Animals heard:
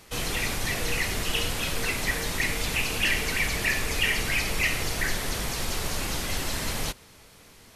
Yellow-whiskered Greenbul